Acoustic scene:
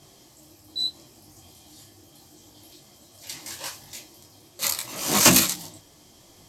kitchen